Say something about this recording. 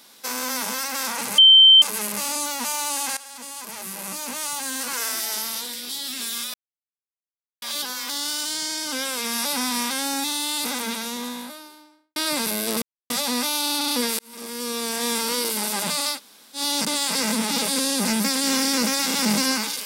Trapped Fly
A stereo recording of a fly stuck in flypaper, at about 24s I realised that the fly was the other side of the paper and moved the mics. Zoom H2 Front on-board mics. The reason it is so abrupt at the end is that I foolishly decided to get an external mic. My wife told me that it never made another sound as soon as I left the room. Does this count as a field recording ?
buzzing, bzz, wings, zzzz